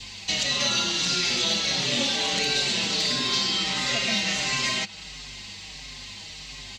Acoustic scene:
restaurant